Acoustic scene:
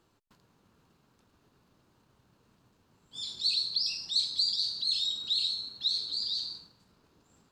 park